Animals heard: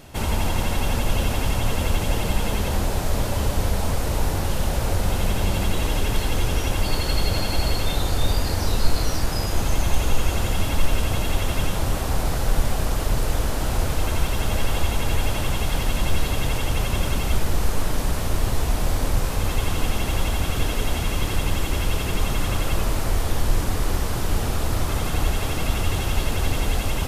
Red-breasted Nuthatch, Winter Wren